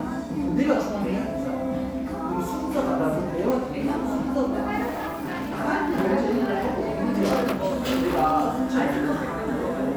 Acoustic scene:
cafe